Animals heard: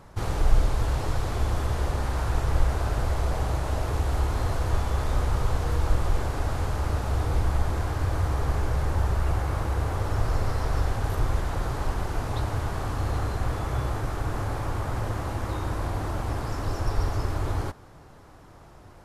Black-capped Chickadee, Yellow Warbler